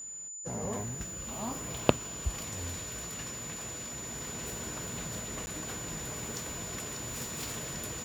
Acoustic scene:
kitchen